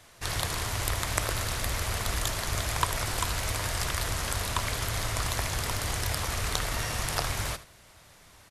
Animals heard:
Blue Jay